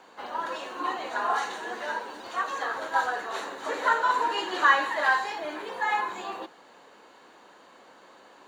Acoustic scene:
cafe